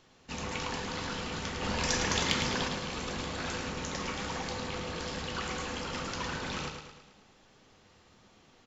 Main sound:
pump